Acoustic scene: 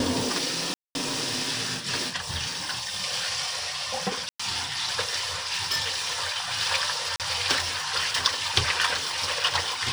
kitchen